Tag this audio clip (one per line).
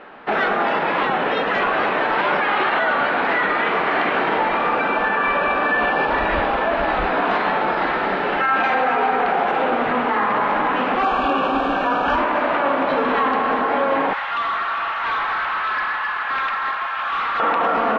ambient
hanoi
field-recording
airport
vietnam